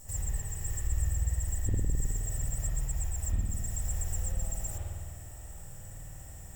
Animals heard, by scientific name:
Neocurtilla hexadactyla